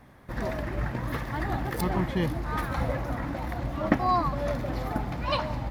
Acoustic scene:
park